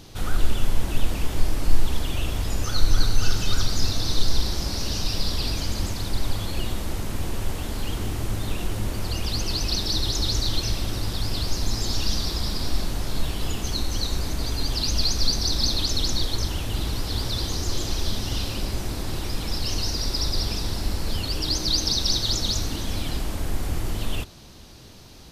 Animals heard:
American Crow, Chestnut-sided Warbler, Indigo Bunting, Ovenbird, Red-eyed Vireo